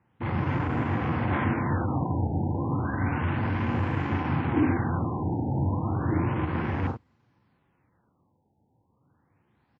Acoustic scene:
restaurant